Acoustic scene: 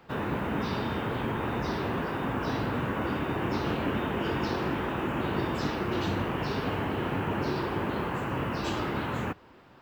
residential area